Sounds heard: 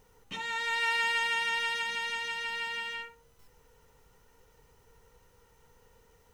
bowed string instrument, musical instrument, music